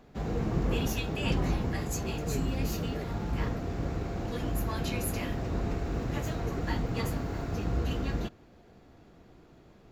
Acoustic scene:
subway